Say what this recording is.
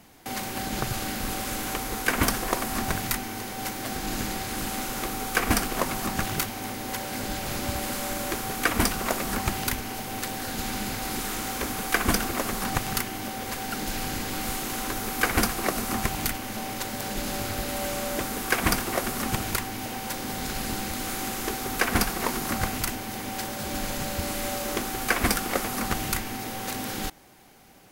Printer - Laser
Laser jet printer: Print multiple pages.
print, machine, laser-jet-printer, laser-jet